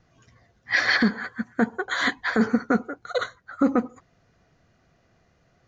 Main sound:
laughter